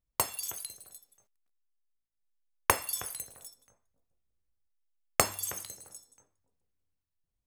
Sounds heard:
shatter, glass